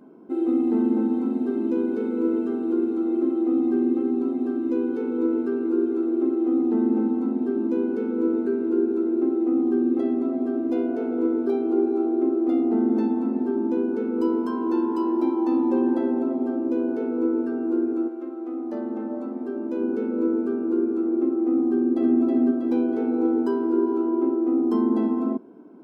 harp heaven
A smooth, soft and long easy listening harp tune suitable for using as background music or soundtrack for a video.
air, angel, beautiful, easy, feather, harp, heaven, kind, light, listening, long, music, simple, smooth, soft, soundtack, theme, track, white, wing